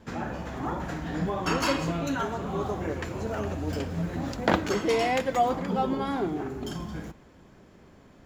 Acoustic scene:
restaurant